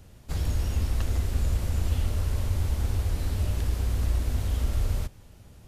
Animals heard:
Black-and-white Warbler, Red-eyed Vireo